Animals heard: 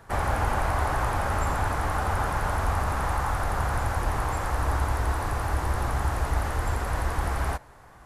Black-capped Chickadee